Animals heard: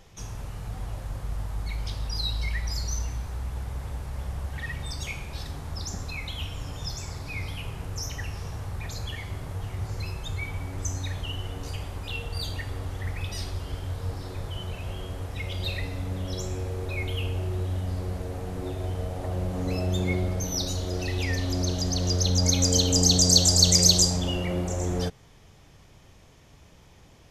Gray Catbird, Ovenbird, Yellow Warbler